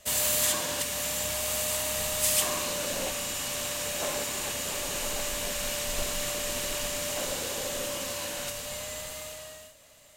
Sound of vacuum cleaner